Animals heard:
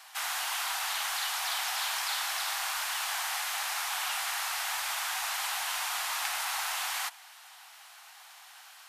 Ovenbird, Red-eyed Vireo